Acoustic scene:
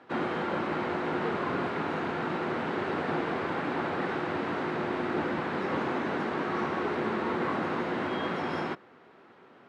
subway station